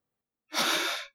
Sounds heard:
breathing, respiratory sounds